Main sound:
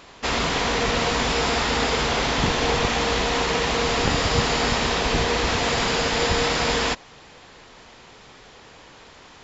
fan